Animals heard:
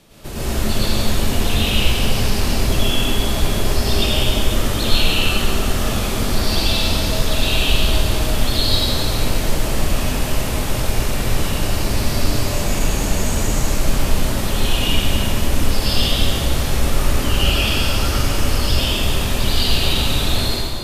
American Crow, Black-and-white Warbler, Black-throated Blue Warbler, Red-eyed Vireo, Winter Wren